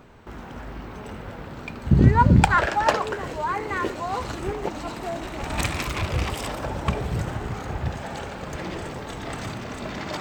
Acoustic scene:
residential area